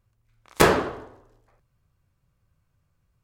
zip lock bag popping
poping, bag